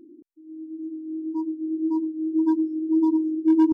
andrea bonin01
Phaser, wahwa, ,g verb, baisser la hauteur, tremolo, fondu en ouverture, wahwa de nouveau, echo, suppression du bruit
typologie: itération complexe
morphologie: attaque douce et graduelle, en fondu
groupe tonique
grain d'itération
timbre terne, lourd
grain: rugueux
audacity, created, sound